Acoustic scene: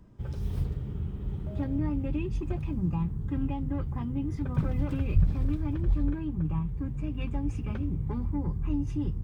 car